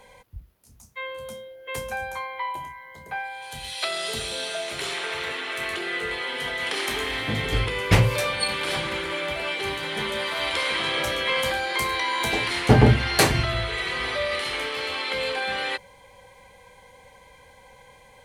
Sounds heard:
door open close, keyboard typing, phone ringing